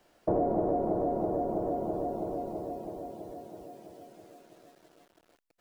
ELEMENTS WIND 02 Space-Storm
Sound created for the Earth+Wind+Fire+Water contest
This file as been generated with Crystal vsti
3 oscillator with 3 noise wave-form
it share the same amplitude curve
but the filter envelope it's kinda different
each osc was panned, delayed and filtered by lfo
via modulation matrix
The result is a kinda windy soundscape
it coul be in handy for illbient and scores mainly
beatmapped at 120 bpm, exactly 1 minute long